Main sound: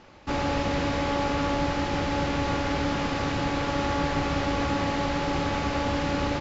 fan